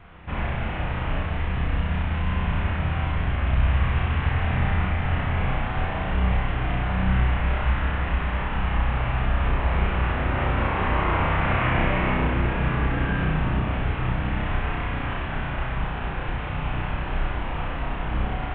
Ågotnes Terminal B format
Ambisonics (surround) field recording done at Ågotnes bus terminal at the Sotra Island west of Bergen, Norway. Busses arriving and departing, more distant traffic. This file has been uploaded in three versions: 4-channel ambisonic B-format, binaural decoding using KEMAR HRTF, and a regular stereo decoding.
Equipment: SoundField SPS200, Tascam DR640. Decoding is done using the Harpex plugin.